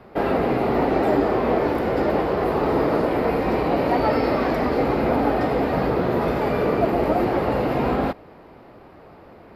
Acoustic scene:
crowded indoor